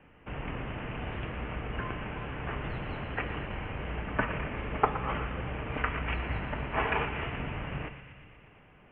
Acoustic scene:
park